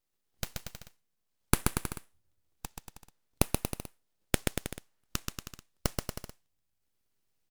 Open-handed slap onto face. Multiple versions.